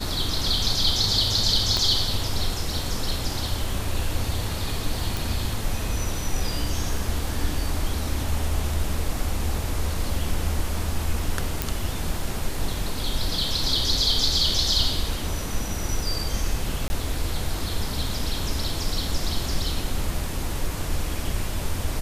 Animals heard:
Black-throated Green Warbler, Ovenbird